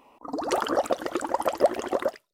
raw bubblingdrink6
Blowing bubbles into a plastic cup of water with a straw. Recorded using a Sony IC Recorder, processed in FL Studio's Edison to remove noise.